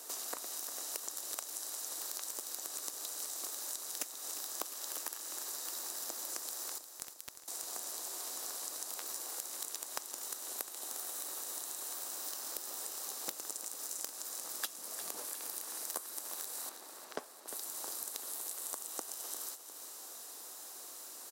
eggs frying 2017
frying eggs in frying pan